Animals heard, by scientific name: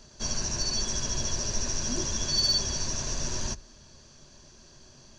Leptodactylus latrans